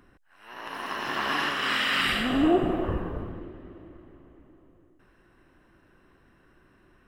Moaning Vanishing Ghost
Some kind of ghost moaning then vanishing in the air. Human voice and breath processed with a binaural simulator plugin and a slight reverb.
whisper, moan, scary, monster, creepy, whining, moaning, binaural, vanishing